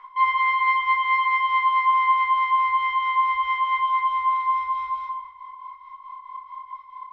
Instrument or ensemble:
oboe